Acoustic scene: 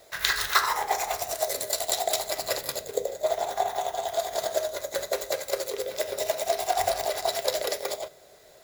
restroom